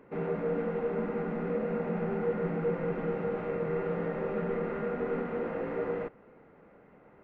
Ambience 09. Part of a collection of synthetic drones and atmospheres.